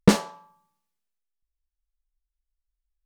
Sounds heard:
snare drum, drum, percussion, musical instrument, music